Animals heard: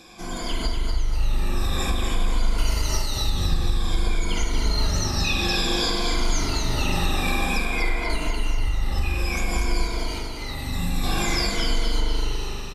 Rufous-collared Sparrow, Yellow-backed Oriole